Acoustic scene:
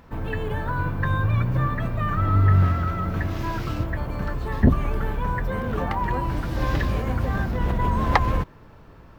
car